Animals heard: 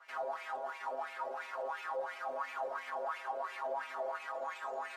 Blackburnian Warbler, Hermit Thrush